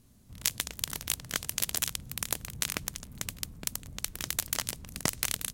campfire medium slight forest slap echo
medium, forest